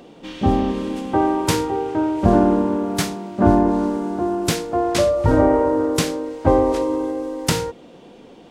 Calm Piano Jazz Loop
I haven't uploaded for a while as I've been busy with other projects. But here comes a short jazzy piano loop you can use!
And I want to say a quick thanks to all who have left me comments and PM's about how much you like my loops and the various ways you're using them for school, podcasts, videos, games and apps etc. I appreciate it a lot.
calm, jazz, loop, piano